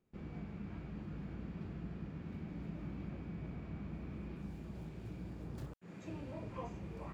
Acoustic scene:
subway